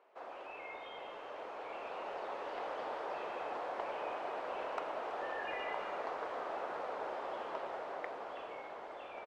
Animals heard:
American Robin, Ovenbird, Wood Thrush